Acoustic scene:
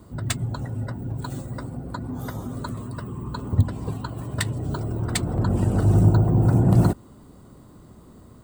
car